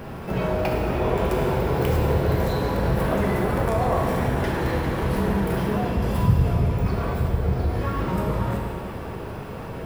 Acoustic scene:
street